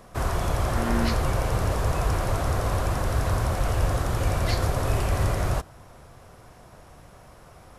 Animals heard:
Red-winged Blackbird